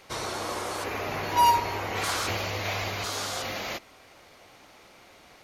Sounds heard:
door open close, vacuum cleaner